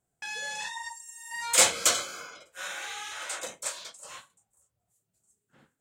Metal Door Opening & Closing Horror Sound (2)
Metal Door Squeaking opening and closing pt.2
Horror, Close, Door, Gate, Opening, Creak, Open, Garage, Creaking, Creepy, Metal, Squeak, Closing, Squeaking